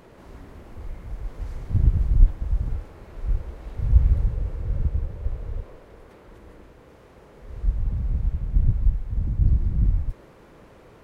Cannock Soundscape. Recorded on 23/05/2020 at 6pm.
ambient, cannocksoundscape, ambience, cannock, ambiance, atmosphere, soundscape, background